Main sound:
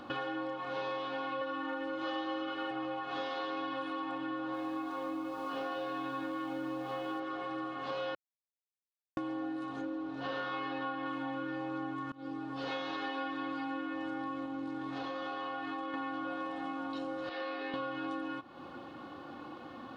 bell